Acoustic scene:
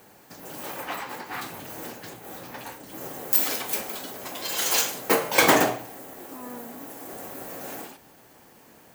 kitchen